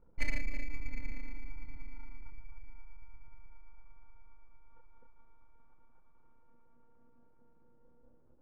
Meditation bell, sped up, with two hits.
bell, double, pitch-shift